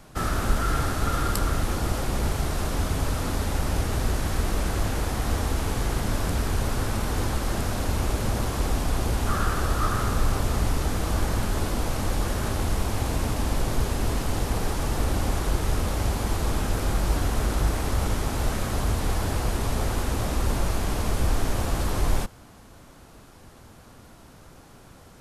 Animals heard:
American Crow